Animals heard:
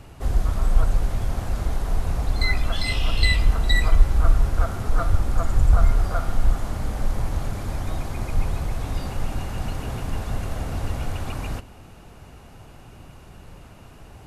Blue Jay, Canada Goose, Northern Flicker, Red-winged Blackbird